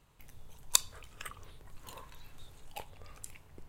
chewing sweet
Chewing a hard Jelly sweet.